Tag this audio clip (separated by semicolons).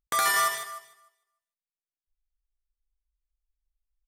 fx; gamesound; pickup; sfx; shoot; sound-design; sounddesign; soundeffect